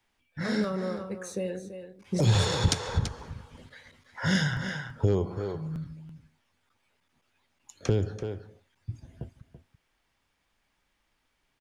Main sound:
sigh